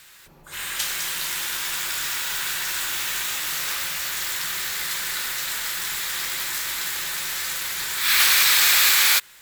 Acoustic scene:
restroom